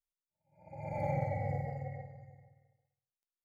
A stereo recording of a futuristic vehicle passing.